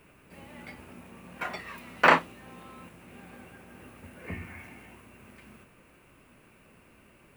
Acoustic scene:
restaurant